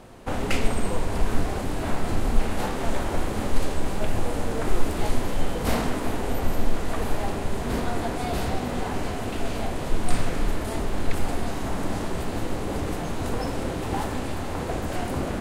Atmosphere in the trade center hall. Rustle of the staff cleaning the floor.
Recorded: 2012-11-08.
AB-stereo
atmosphere, cash, cash-desk, city, noise, shop, store, supermarket, town, trade